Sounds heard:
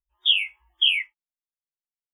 bird, wild animals, animal